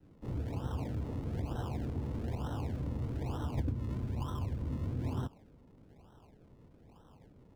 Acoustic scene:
car